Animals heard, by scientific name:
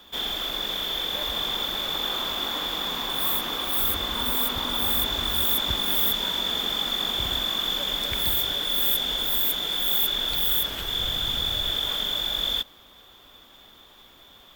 Uromenus brevicollis